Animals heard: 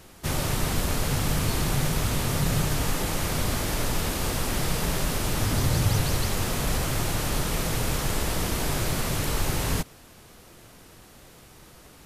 Nashville Warbler